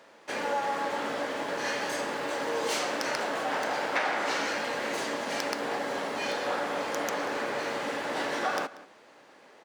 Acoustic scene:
restaurant